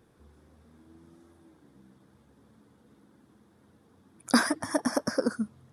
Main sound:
cough